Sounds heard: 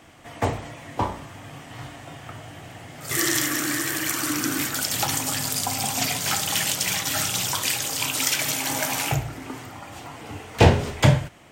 door open close, footsteps, running water